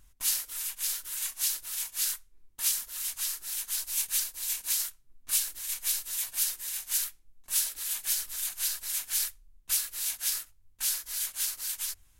Sandpapir TBB
Using sand paper on wooden surface
sand-paper, polishing